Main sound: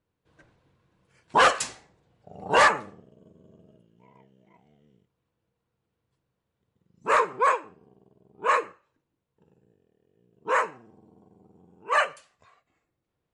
dog bark